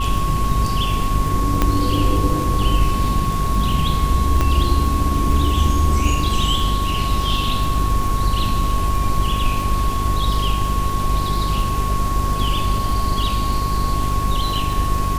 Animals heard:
Blackburnian Warbler, Hermit Thrush, Pine Warbler, Red-eyed Vireo, Scarlet Tanager